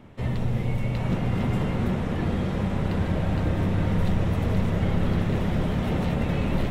Foley recording of the interior of a bus driving between Gwangju and Mokpo, South Korea. Recorded near the back of the bus, lots of engine noise, some radio can be heard (Korean), slight peak compression.